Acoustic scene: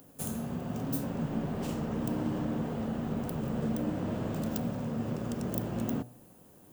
bus